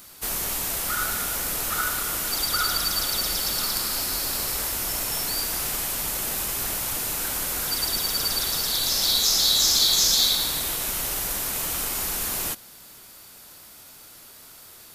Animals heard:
American Crow, Black-throated Green Warbler, Dark-eyed Junco, Ovenbird